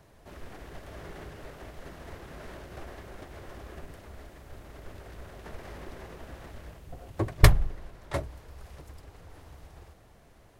Rain Opening a Car Door - 1
Opening a car door in the rain.
car, close, door, driving, inside, open, outside, rain, road, storm, truck, van